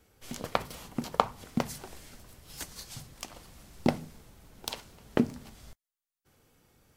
ceramic 08d womanshoes onoff
Putting woman's shoes on/off on ceramic tiles. Recorded with a ZOOM H2 in a bathroom of a house, normalized with Audacity.
footstep, steps